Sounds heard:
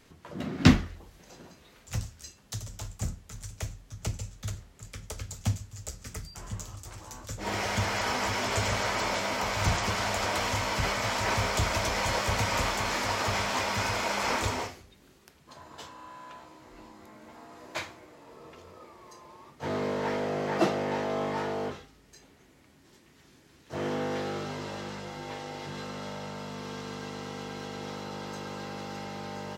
coffee machine, keyboard typing, wardrobe drawer open close